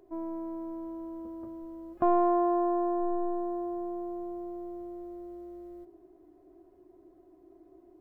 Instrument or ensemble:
electric guitar